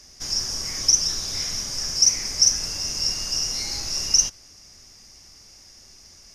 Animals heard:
Dusky-capped Greenlet, Gray Antbird, Screaming Piha, unidentified bird